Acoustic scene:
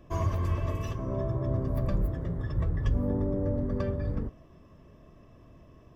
car